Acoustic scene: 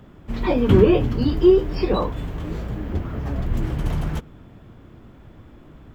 bus